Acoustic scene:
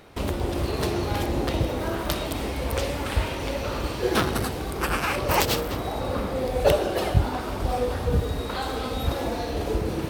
subway station